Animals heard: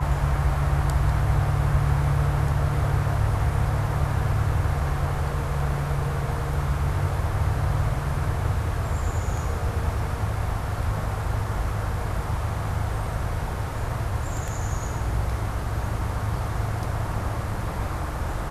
Black-capped Chickadee